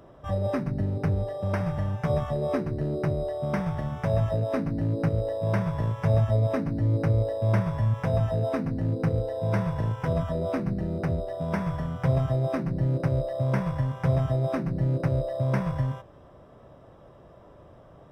8 bit game loop 006 simple mix 1 short 120 bpm
120, bass, bit, drum, free, josepres, loops, synth